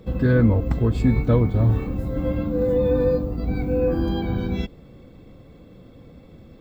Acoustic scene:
car